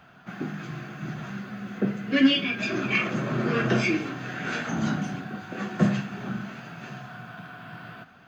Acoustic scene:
elevator